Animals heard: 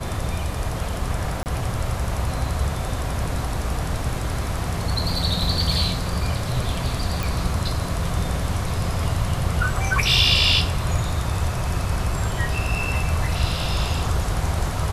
Red-winged Blackbird